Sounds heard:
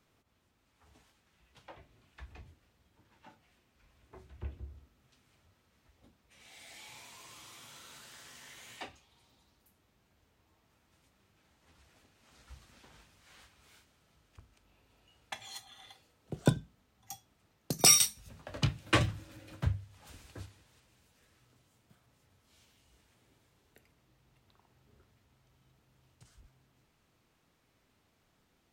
cutlery dishes, footsteps, running water, wardrobe drawer open close